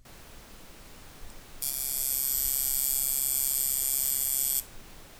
Tatto maschine recorded from a distance of 30 cm.
Used equipment: SD 633, MKH 416